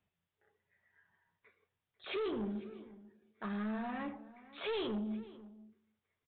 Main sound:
sneeze